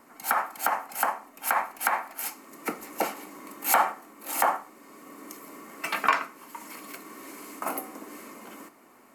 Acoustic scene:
kitchen